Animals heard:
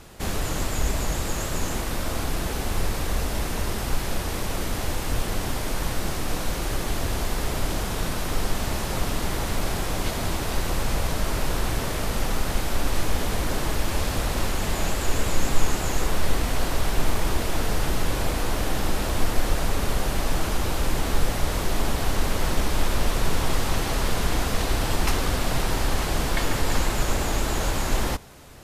Black-and-white Warbler